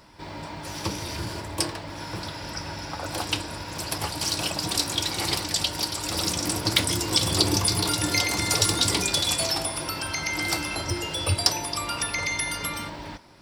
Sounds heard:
microwave, phone ringing, running water